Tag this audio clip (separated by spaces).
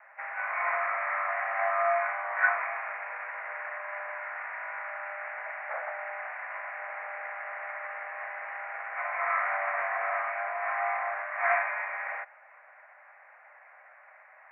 circular circular-saw electric joinery woodwork